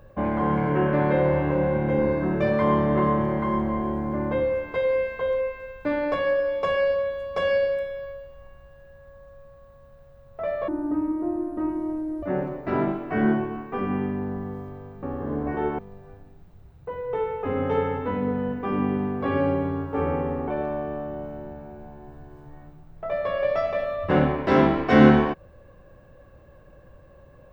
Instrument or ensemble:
solo piano